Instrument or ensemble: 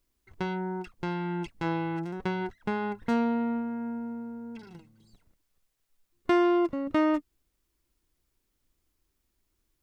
acoustic guitar